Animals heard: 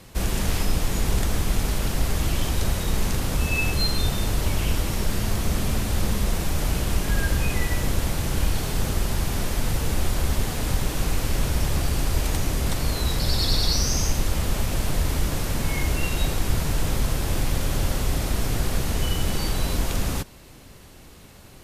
Black-throated Blue Warbler, Hermit Thrush